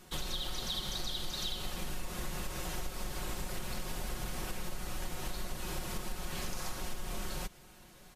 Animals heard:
American Robin, Ovenbird